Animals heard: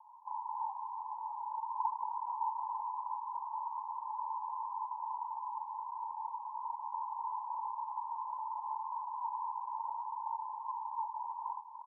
Golden-crowned Kinglet